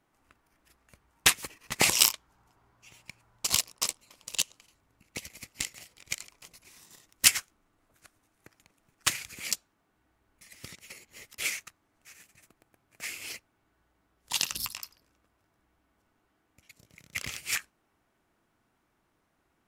Matchbox Open and Close
Opening and closing of a small matchbox filled with 20 matchsticks. The movement was performed multiple times at various speeds.
Recorded with Sennheiser ME 64 on Focusrite Scarlett.
Flame, Lighting, Matchsticks, Match-Box, Light, Burning, Matches, Fire, Match, Matchbox, Starting, Phosphorus, Moving, Rattling, Box